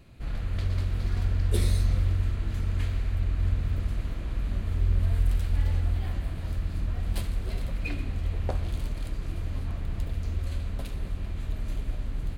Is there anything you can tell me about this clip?
01-barcelona-bcn-airport-gate39-announcement
Ambience recorded at gate 39 in the Barcelona airport Prat. At 55 seconds, a female flight attendant makes an announcement in 3 languages. Lot's of rustling and shuffling going on.
airport, announcement, barcelona, catalan, distorted, english, female, field-recording, gate-39, spanish, voice